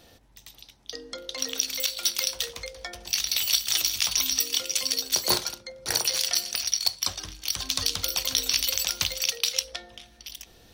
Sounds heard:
keychain, phone ringing